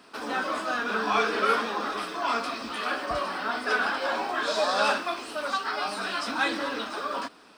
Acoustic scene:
restaurant